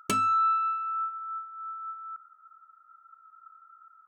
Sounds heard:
acoustic guitar, guitar, plucked string instrument, musical instrument, music